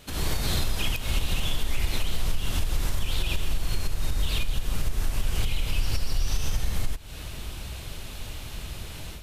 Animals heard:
Black-capped Chickadee, Black-throated Blue Warbler, Red-eyed Vireo